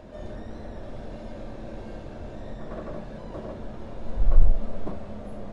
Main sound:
bus